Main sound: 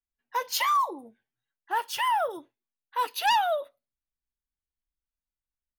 sneeze